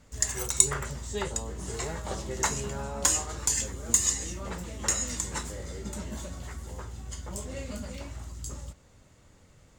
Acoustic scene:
restaurant